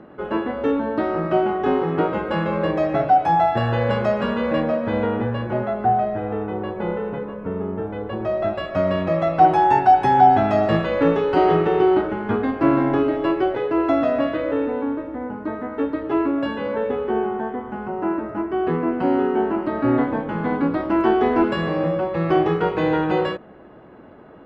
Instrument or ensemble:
solo piano